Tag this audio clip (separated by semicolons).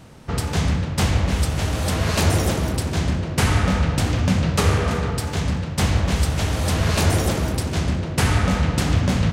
Cinematic; Movie; Action; Drum; Drums; Film; Percussion; Loop; 100bpm; Hollywood